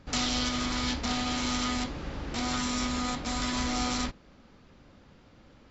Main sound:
slide rail